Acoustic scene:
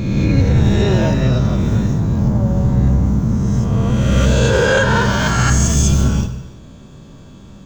car